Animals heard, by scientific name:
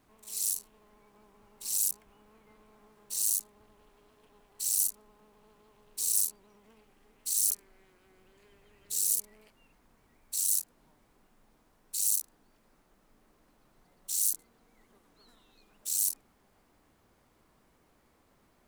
Chorthippus brunneus